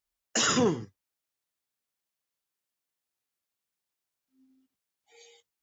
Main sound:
cough